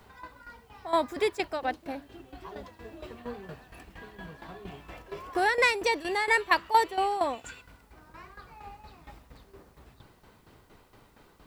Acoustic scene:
park